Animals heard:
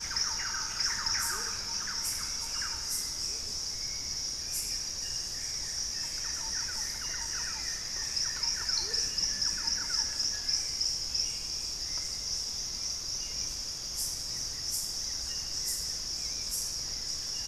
Amazonian Motmot, Buff-throated Woodcreeper, Hauxwell's Thrush, Thrush-like Wren